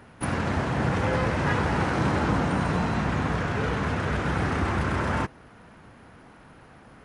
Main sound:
horn honk